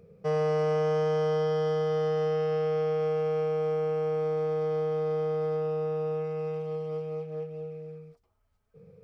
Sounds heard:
wind instrument and woodwind instrument, musical instrument, music